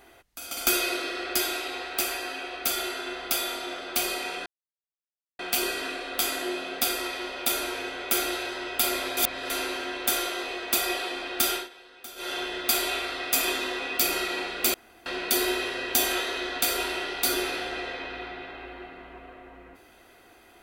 Zildjian K Custom Special Dry Ride 21" played with sticks. No drum beats.